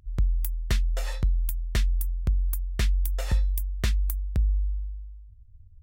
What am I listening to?
Minimal Techno Basic Beat
Simple "minimal" beat. 808 kicks, piercing high hi-hats, and open hi-hats.
808, hi-hats, kick, minimal-techno, open, techno